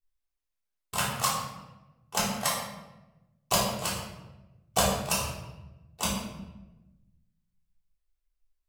OFFICE SELF INKING STAMP ON PAPER 01
Self inking stamp pressing down on paper with various strength and speed.